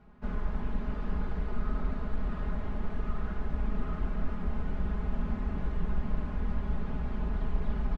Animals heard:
American Crow, Ovenbird, Red-eyed Vireo